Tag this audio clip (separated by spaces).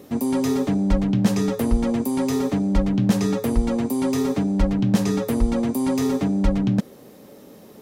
download-background-music prism music-loops loops download-music vlog-music sbt music-for-vlog music audio-library background-music free-vlogging-music electronic-music free-music-download vlog vlogger-music syntheticbiocybertechnology music-for-videos free-music free-music-to-use download-free-music vlogging-music